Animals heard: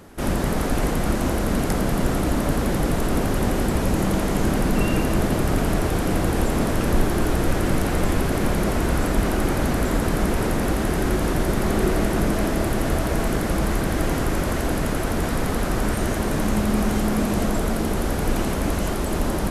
Tufted Titmouse